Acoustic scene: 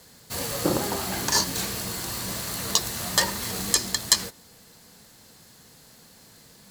restaurant